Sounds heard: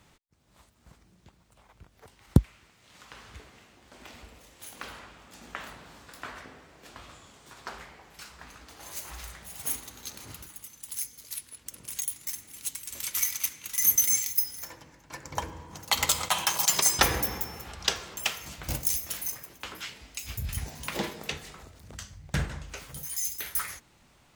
door open close, footsteps, keychain